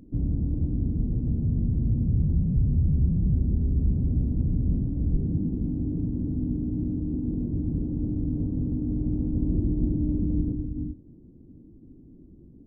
ELECTRONIC-NOISE-filtered-glitch-wall-of-sound06
While outputting a file of sound effects, I ended up with a severely corrupted file. Playback results include incessant shrieking and slight pitch alterations. To create more variety, I used a lowpass filter and long reverb.
block, brown-noise, digital, distortion, electro, electronic, experimental, filter, glitch, lo-fi, noise, overdrive, overdriven, pink-noise, processed, reverb, saturated, saturation, sweep, white-noise